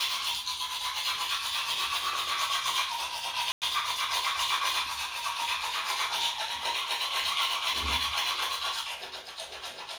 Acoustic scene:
restroom